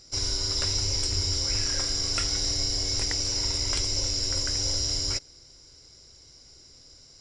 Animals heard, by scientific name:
Boana lundii, Dendropsophus cruzi